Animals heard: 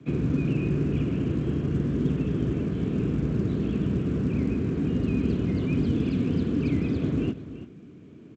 American Robin, Ovenbird, Red-eyed Vireo